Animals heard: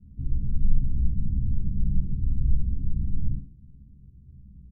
Ovenbird, Red-eyed Vireo, Scarlet Tanager